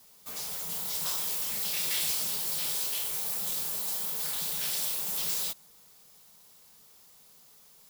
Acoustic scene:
restroom